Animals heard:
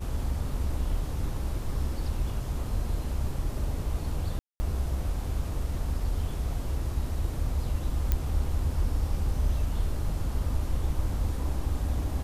Black-throated Green Warbler, Red-eyed Vireo